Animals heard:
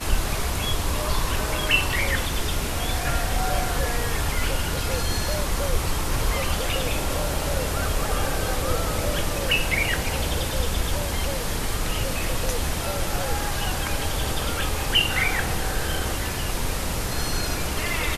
Gray-backed Camaroptera